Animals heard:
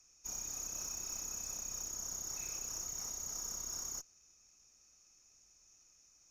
Black-faced Antthrush, Gray-fronted Dove, Great Antshrike, unidentified bird